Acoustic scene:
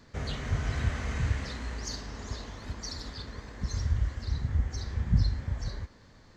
residential area